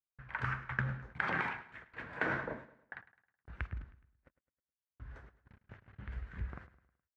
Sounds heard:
keyboard typing